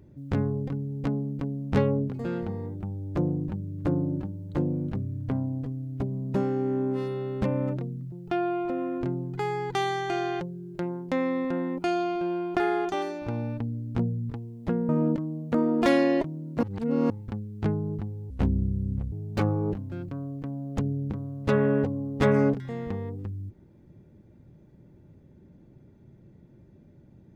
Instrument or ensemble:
acoustic guitar